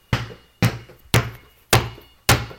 santos balon 2.5Seg 3
ball, Bouncing